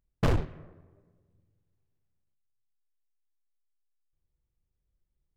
Not a real recording: this is synthetic sound created to sound something like a large gun firing. No, I haven't been around real artillery to know what it should sound like, so this isn't intended to mimic reality. Created in Cool Edit Pro. This one is still deep but not as much so as ArtilleryFireSynthetic.
blast, synthetic, gun